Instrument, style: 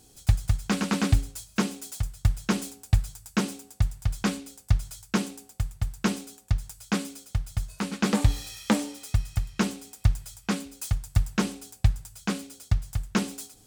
drum kit, rock